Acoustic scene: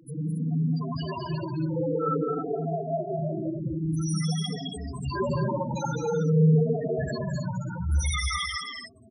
elevator